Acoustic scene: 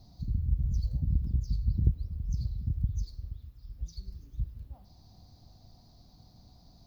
park